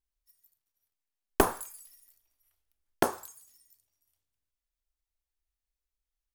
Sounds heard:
shatter, glass